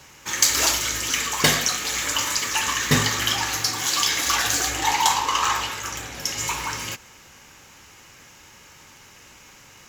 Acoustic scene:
restroom